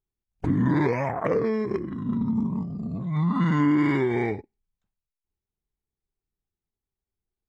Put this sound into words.
These are all me making terrible grunting growling snorting non-words for an offstage sea creature in a play but it could be anything monster like. Pitched down 4 semitones and compressed. One Creature is a tad crunchy/ overdriven. They sound particularly great through the WAVES doubler plugin..